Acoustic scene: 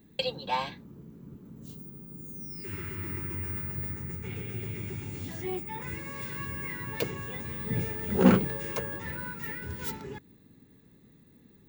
car